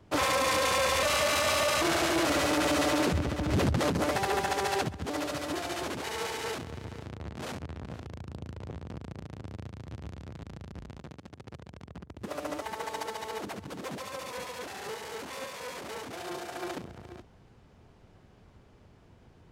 This melody never had a chance. Made in Ableton 9 by Healey.